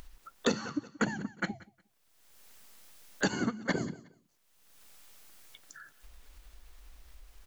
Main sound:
cough